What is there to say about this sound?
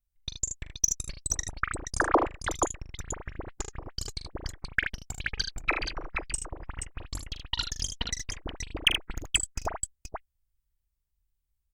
Computer talking through phase modulation in puredata